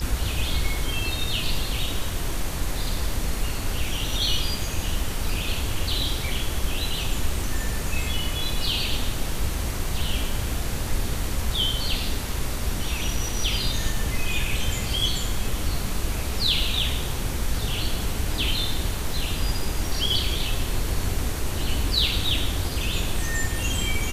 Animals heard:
Black-throated Green Warbler, Blackburnian Warbler, Blue-headed Vireo, Hermit Thrush, Red-eyed Vireo